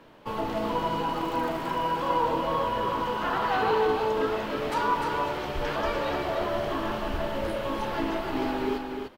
Atmo Offenbach - Barrel Organ on Frankfurter Straße
..it's March. A barrel organ player is standing in the pedestrian precinct. People walk by. Some stop to watch and listen. From time to time some kids run across shouting and laughing.
Recorded on my Zoom in stereo, live and on location in Offenbach am Main.
precinct, urban, Strassenatmo, Drehorgel, hand-organ, street, Drehleier, Atmo, backround, Fussgaengerzone, pedestrian, shopping, barrel-organ, Einkaufsstrasse, Stadtatmo, city, field-recording